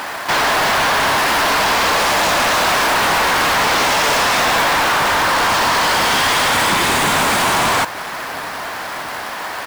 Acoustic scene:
street